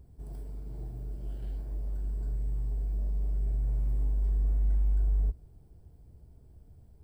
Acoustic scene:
elevator